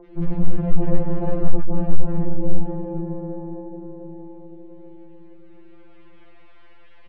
Angry Boat 5
My take on the epic and ominous orchestral "BRRRRRRRRRM" sound often found in movie trailers, such as Inception, Shutter Island and Prometheus. I've nicknamed it the 'Angry Boat'.
This is Angry Boat sound 5, which has a distant, metallic reverb quality. Like a horn echoing through a submarine.
Made with Mixcraft.